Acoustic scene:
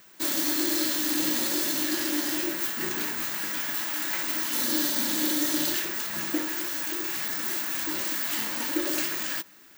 restroom